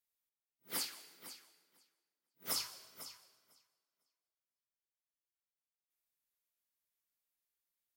A couple laser zips I made for a graphic. Go well with quick, light, small zips.
quick, laser, zip, woosh, zing